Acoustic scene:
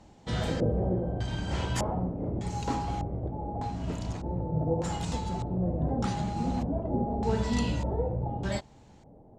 restaurant